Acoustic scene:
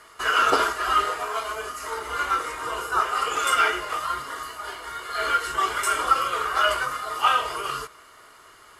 crowded indoor